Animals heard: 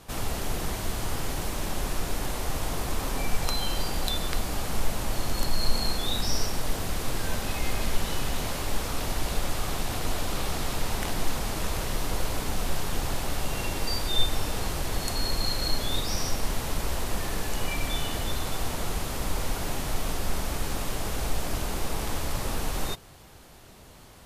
Black-throated Green Warbler, Hermit Thrush